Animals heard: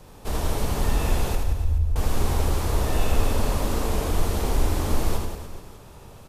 Blue Jay